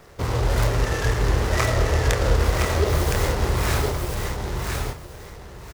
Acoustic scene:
residential area